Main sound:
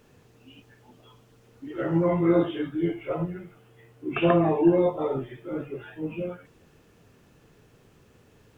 cough